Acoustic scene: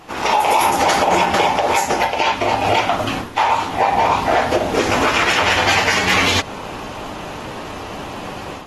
restroom